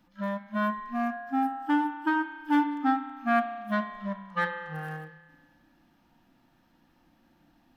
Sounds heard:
wind instrument and woodwind instrument, musical instrument, music